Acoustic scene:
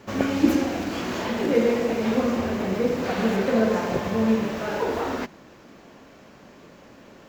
crowded indoor